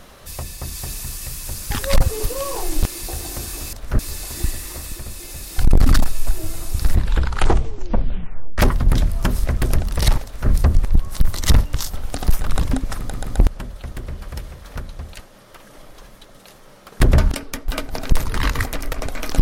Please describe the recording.
TCR ssonicpostcard-simon,malo
Pac, France